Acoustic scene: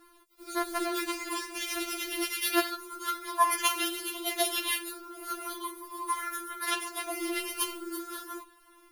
restroom